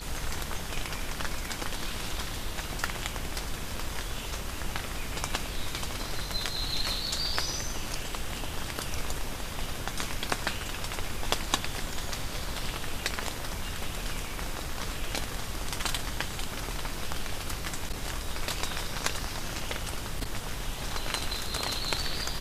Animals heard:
Black-throated Blue Warbler, Blackburnian Warbler, Yellow-rumped Warbler